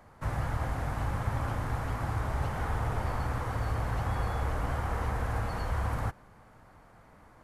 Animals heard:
Blue Jay, Red-winged Blackbird